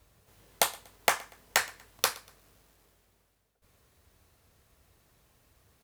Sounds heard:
hands